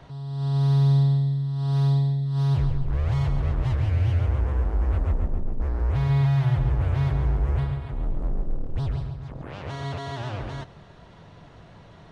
thereminmidi3echo
Virtual theremin sounds created with mousing freeware using the MIDI option and the GS wavetable synth in my PC recorded with Cooledit96. There was a limited range and it took some repeated attempts to get the sound to start. Third voice option with echo. Greg Anderstein theme.
free, mousing, sample, sound, theremin